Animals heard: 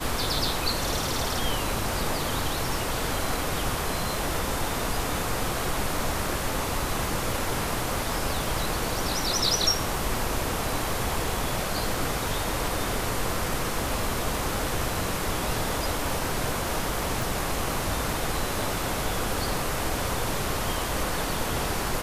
Dusky Flycatcher, Fox Sparrow, MacGillivray's Warbler, Mountain Chickadee